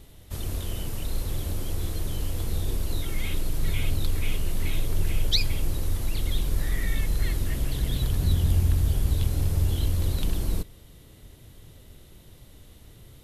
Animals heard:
Erckel's Francolin, Eurasian Skylark, Hawaii Amakihi